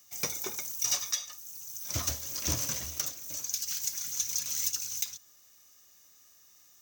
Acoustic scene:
kitchen